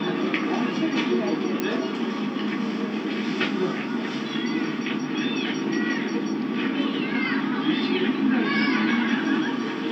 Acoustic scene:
park